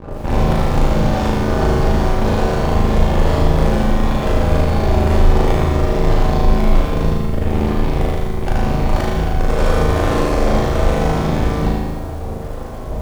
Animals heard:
American Crow, Black-throated Green Warbler, Ovenbird, Pileated Woodpecker